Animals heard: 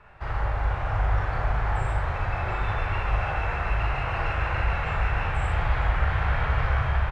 Northern Flicker, Ovenbird, Song Sparrow